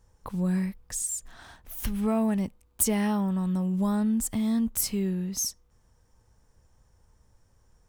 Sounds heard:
female speech and woman speaking, human voice, speech